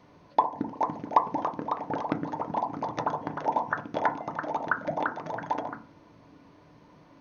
Here's some popping sounds I made out of boredom. I just used my mouth to do the popping sounds and edited all of them in Audacity.
bubble, bubbles, cartoon, effect, mouth, pop, popping, sound